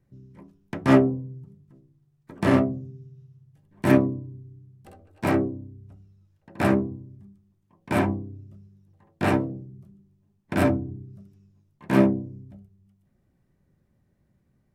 Concrete Cello 09 Arco Slams 02
The "Concrete Cello" pack is a collection of scraping, scratchy and droning improvisations on the cello focussing on the creation of sounds to be used as base materials for future compositions.
They were originally recorded in 2019 to be used in as sound design elements for the documentary "Hotel Regina" by director Matthias Berger for which I composed the music. Part of the impetus of this sampling session was to create cello sounds that would be remiscent of construction machines.
You can listen to the score here :
These are the close-micced mono raw studio recordings.
Neumann U87 into a WA273 and a RME Ufx
Recorded by Barbara Samla at Studio Aktis in France
imitation, instrument, sound, Cello, score, ponticello, string, object, bow, film, concrete, motor, design, sul, mono, raw, quartet, scrape, objet-sonore